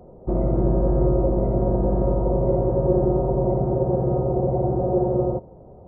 a haunting sound with reverb